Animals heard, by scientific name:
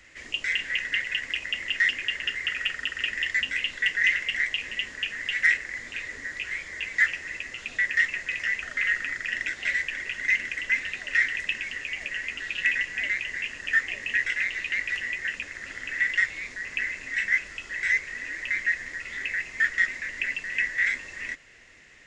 Boana bischoffi, Leptodactylus latrans, Physalaemus cuvieri, Sphaenorhynchus surdus